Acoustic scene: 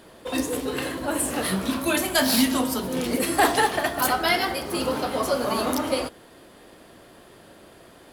cafe